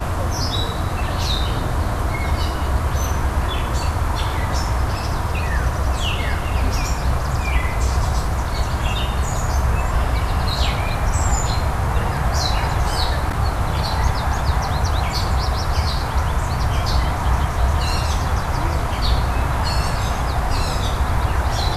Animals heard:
American Goldfinch, Gray Catbird